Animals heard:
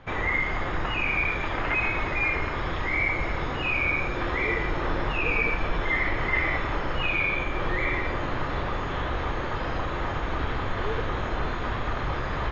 Amazonian Motmot, Hauxwell's Thrush